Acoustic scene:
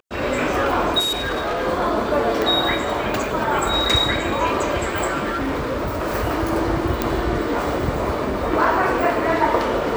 subway station